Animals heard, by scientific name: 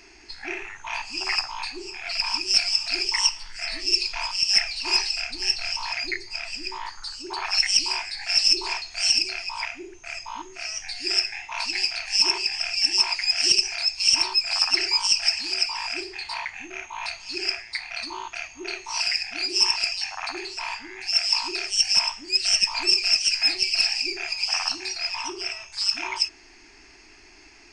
Boana raniceps, Dendropsophus minutus, Leptodactylus labyrinthicus, Phyllomedusa sauvagii, Pithecopus azureus, Scinax fuscovarius